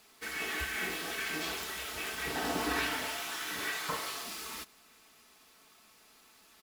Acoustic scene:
restroom